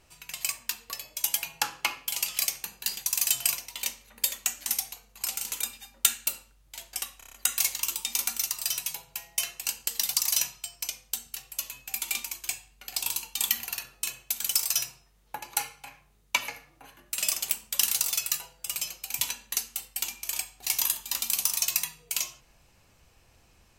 Schraubzwingen-Klavier
Recorded in a workshop. About 40 hanging screw-clamps, randomly struck with a metal stick.
Arhythmic, Chaotic, Fast, Loud, Metallic, Rattle